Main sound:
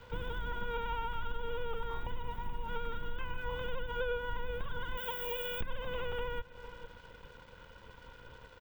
mosquito